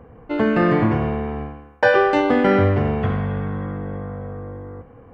this song is a song I made in garageband and it doesn't sound like a theme it sounds like a song